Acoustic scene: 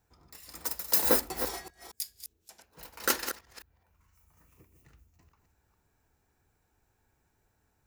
kitchen